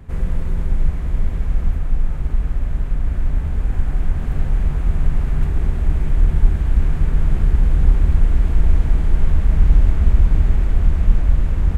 Ford Mustan pulling away on asphalt, tyres screeching // Ford Mustang, lähtö asfaltilla, renkaat ulvovat
Starting motor, pulling away on asphalt tyres screeching, some driving, fade out.
Recorded inside of a car.
Käynnistys autossa, lähtö renkaat ulvoen asfaltilla, ajoa mukana vähän matkaa, häivytys. Nauhoitettu auton sisältä.
Paikka/Place: Suomi / Finland / Nummela.
Aika/Date: 1990.